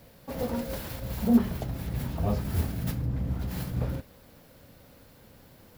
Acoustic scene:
elevator